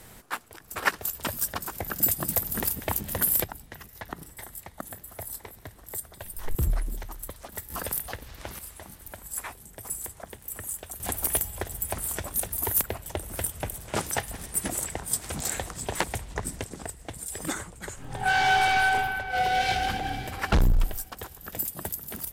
Crazy Run
This is a sequence I created for my podcast. It is a male running through a crazy maze. Sounds used are breathing, running, chains, whistle, explosion, fall and a spat. I have a version with train noise in the background.
running, crazy-run, human-male-running, fast-running